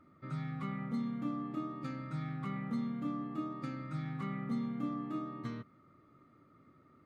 Medieval Lute Chords
A lute playing two chords, one note at a time. in 3/4, 100 beats per minute. has a robin hood/minstrel vibe.
100-bpm, Cm, Old, Smooth, String, World